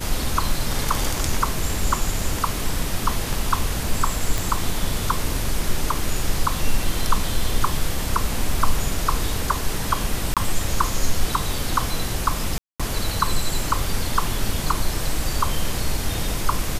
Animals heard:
Black-capped Chickadee, Eastern Chipmunk, Winter Wren